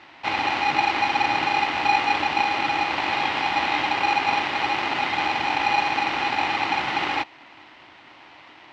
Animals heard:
American Robin, Orange-crowned Warbler